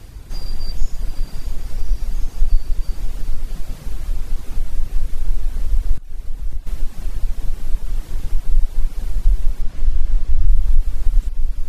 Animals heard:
Black-throated Green Warbler